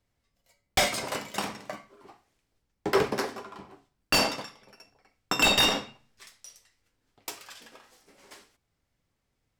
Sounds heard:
chink and clink, glass